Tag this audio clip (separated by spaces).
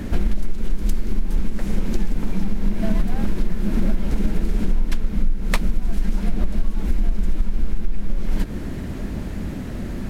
barcelona chatting food mercado talking people market